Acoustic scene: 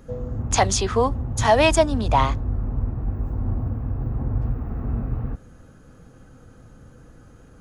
car